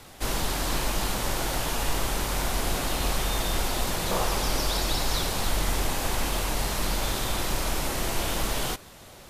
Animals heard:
Black-capped Chickadee, Chestnut-sided Warbler